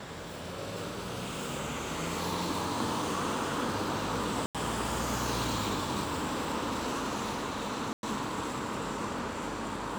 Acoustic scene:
street